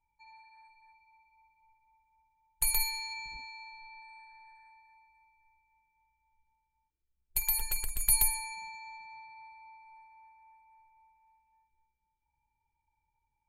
Service Bell ringing (Angry)
Forceful/angry attack banging on a standard desk/hotel service bell.
Recorded on Zoom H4.
angry, bell, chime, customer, ding, force, hotel, ring, serve